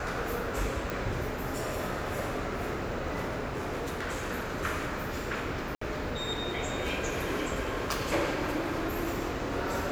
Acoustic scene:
subway station